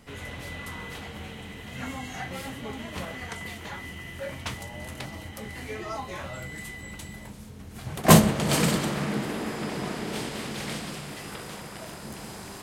170721 StockholmMetro Aspudden INrideEX F
Inside an underground railway train arriving at the stop Aspudden in Stockholm/Sweden. The recorder is situated in the middle of the car, voices, train noises and the computer-voice announcer can be heard. The train is a fairly new model. At the end of the recording, the doors open and the recorder alights onto the platform.
Recorded with a Zoom H2N. These are the FRONT channels of a 4ch surround recording. Mics set to 90° dispersion.
urban, tunelbahnen, interior, riding, Europe, ambience, underground, surround, traffic, people, Sweden, Stockholm, field-recording, metro